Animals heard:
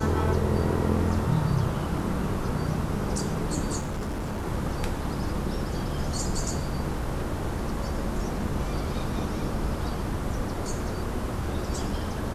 Rufous-capped Warbler